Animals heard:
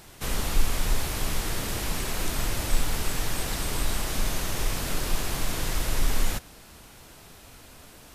Golden-crowned Kinglet